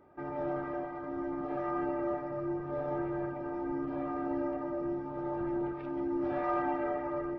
josephs und Marien glocke
this is a Kölner dom bell :joseph und marien glocken.videotaped and edited to make it audio(record it the video myself with a blackberry phone!)
bell, kolner, glocken